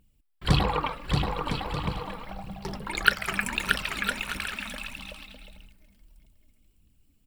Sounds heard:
bathtub (filling or washing), water, domestic sounds and home sounds